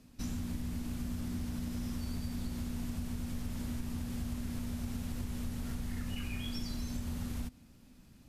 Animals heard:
Black-throated Green Warbler, Swainson's Thrush